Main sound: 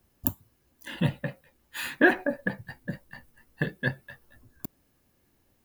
laughter